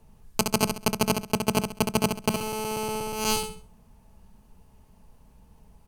Cell Phone Interference Noise 1
Cell (mobile) phone interference noise through my speakers.
Recorded with Presonus Firebox & Samson C01.